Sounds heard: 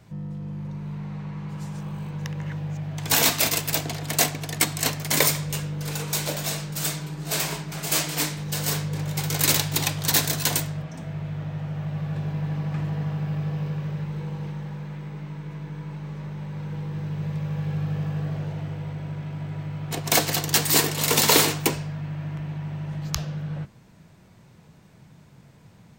cutlery dishes, microwave